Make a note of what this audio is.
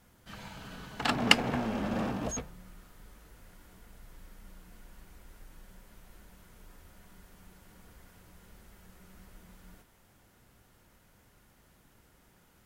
printer close
Mono x 2
shotgun Sennheiser ME66 + K6
Zoom H4n
Printer - Brother DCP-J41100W
AKG, photocopier